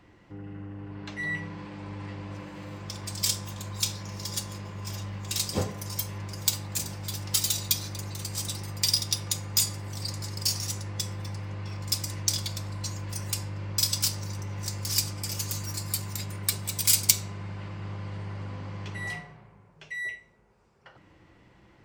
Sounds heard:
cutlery dishes, microwave